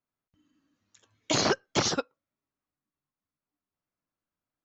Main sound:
cough